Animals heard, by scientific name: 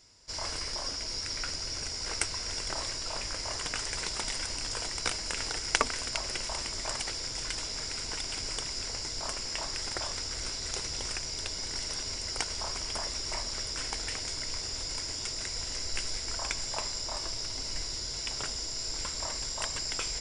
Boana lundii